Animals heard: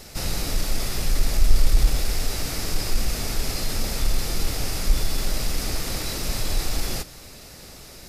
Golden-crowned Kinglet, Mountain Chickadee